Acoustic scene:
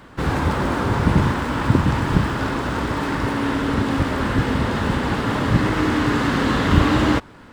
street